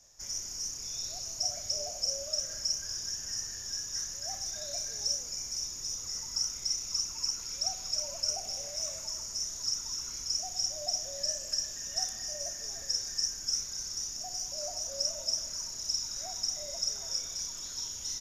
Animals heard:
Chestnut-winged Foliage-gleaner, Collared Trogon, Dusky-capped Greenlet, Forest Elaenia, Golden-crowned Spadebill, Hauxwell's Thrush, Plumbeous Pigeon, Thrush-like Wren, Wing-barred Piprites, Yellow-margined Flycatcher, unidentified bird